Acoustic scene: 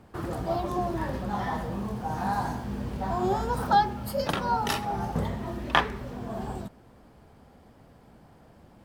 restaurant